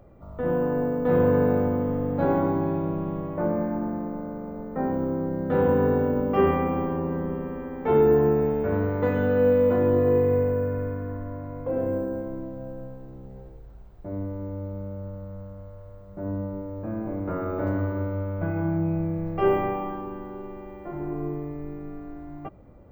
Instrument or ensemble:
solo piano